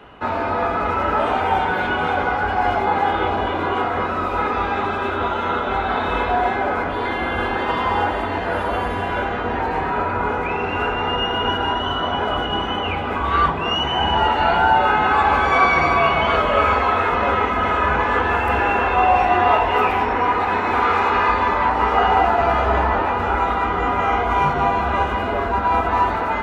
Downtown traffic and crowd noises
The sounds of traffic, honking, cheering, and groups of people shouting. Taken from my window in downtown Seattle right after the Seahawks won the 2014 Super Bowl.
Mic used: Blue Yeti (USB condenser mic, cardioid pickup pattern).
ambiance, busy, cars, cheering, city, crowd, downtown, field-recording, honking, loud, noise, noisy, party, people, rowdy, Seattle, street, Super-Bowl, traffic, urban